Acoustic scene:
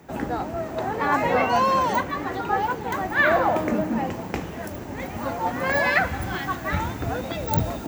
residential area